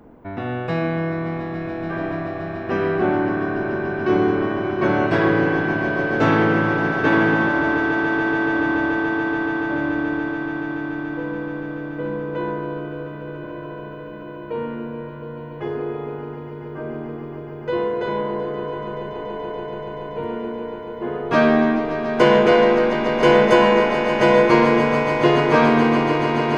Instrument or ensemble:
solo piano